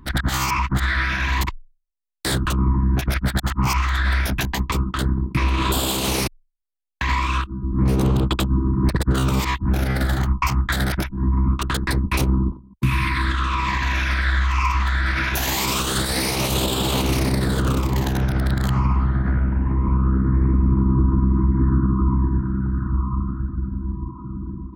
Another recording transformed in Audacity and played around with in Harmor. Sounds like a wild alien animal or a monster.